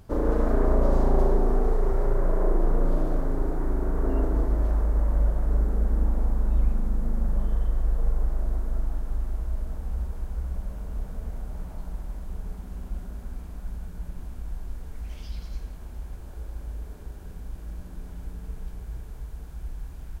Helicopter flying over a backyard in town, so not much notice before of it coming.
field-recording, plane, helicopter